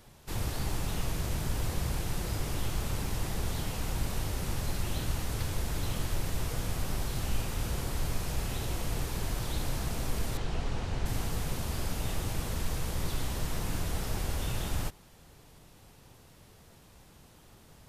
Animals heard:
Red-eyed Vireo